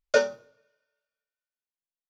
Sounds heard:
cowbell, bell